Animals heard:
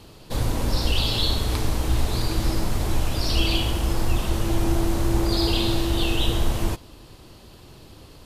Eastern Phoebe, Red-eyed Vireo